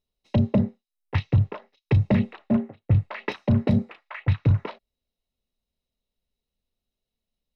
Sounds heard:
percussion, musical instrument, music